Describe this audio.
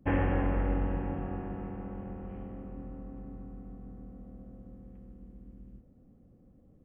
persian musical instrument cetar .... reverb & slow down
sound, effect, strange